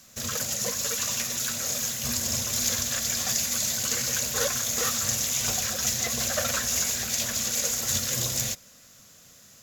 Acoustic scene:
kitchen